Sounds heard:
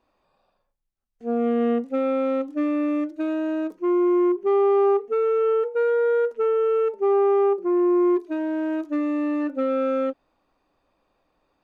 wind instrument and woodwind instrument, musical instrument, music